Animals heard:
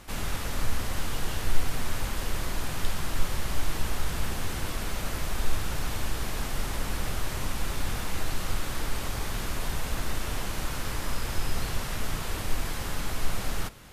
Black-throated Green Warbler